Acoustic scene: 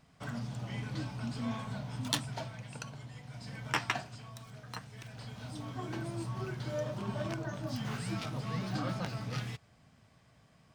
restaurant